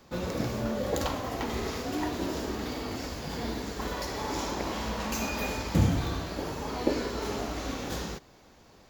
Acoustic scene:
elevator